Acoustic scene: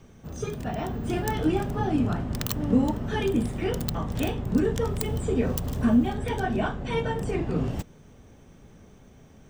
bus